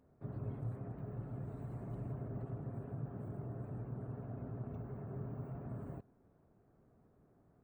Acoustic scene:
car